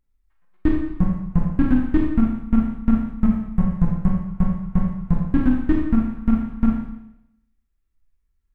Wet pizza rat 2 (351998 lg steam-whistle-lo-fi)
Delayed distorted synth stab melody
delay, distant, dry, electric, electronic, loop, melodic, melody, remix, resample, rework, synth, synthesizer-loop, synthesizer-melody, synth-loop, synth-melody, trance